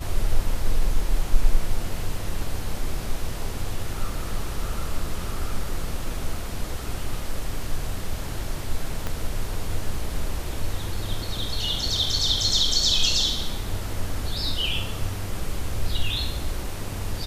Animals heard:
American Crow, Ovenbird, Red-eyed Vireo